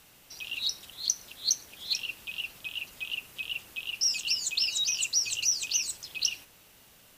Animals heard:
Red-fronted Prinia